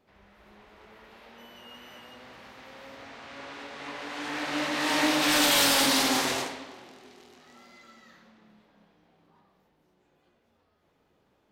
zolder mercedes W125 3
Pass by of the Mercedes W125 car on the Belgian Zolder Circuit during the Historic Grand Prix
1937, belgium, engine, mercedes, race, vintage, w125